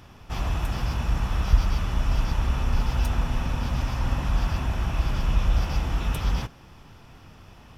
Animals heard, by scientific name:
Pterophylla camellifolia